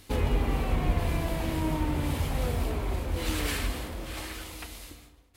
Backing with VW Polo, H2n inside car. Sorry for my winter jacket sound.